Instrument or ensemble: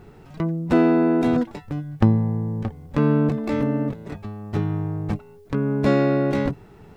acoustic guitar